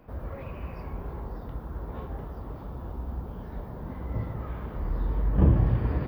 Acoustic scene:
residential area